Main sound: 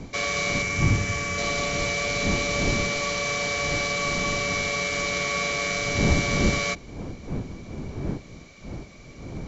pump